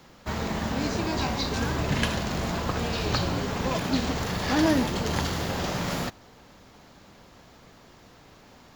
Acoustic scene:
residential area